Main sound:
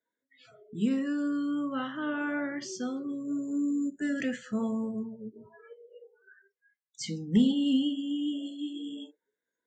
sigh